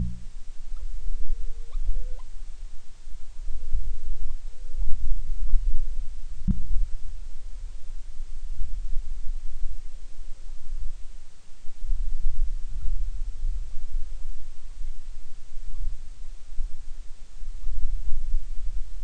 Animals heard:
Hawaiian Petrel